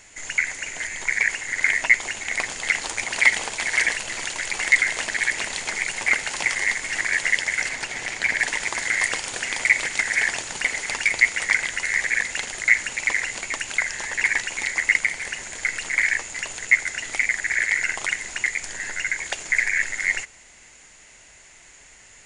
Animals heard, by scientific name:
Leptodactylus podicipinus, Pithecopus azureus